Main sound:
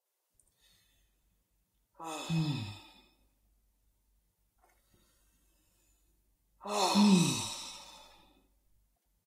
sigh